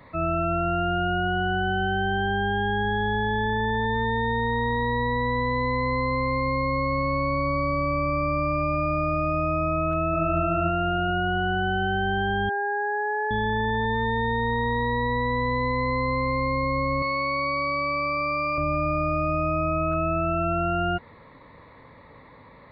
Rising Shepard tone 60sec (take 2)
This is a smoothly rising Shepard tone that I created using Adobe Audition 3's tone generator. I generated the tone as sine waves in 7 different octaves and mixed the results together. The period of repetition is 10 seconds.
(This is a second version in which I removed the phase variance, making the sound monophonic for all practical purposes).
mono, phase, rising, shepard, sine, sine-wave, tone